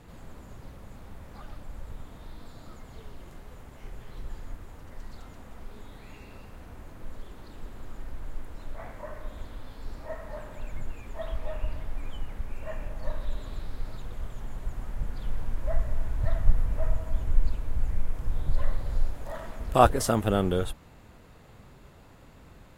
Pargue Ruis de Alida
Recording of the park near Castillo de San Fernando. Recorded with a Zoom H5 around 12am on 5th April 2015.
Alicante, Castillo-de-San-Fernando, Dog-barking, Spain, Park, Outdoors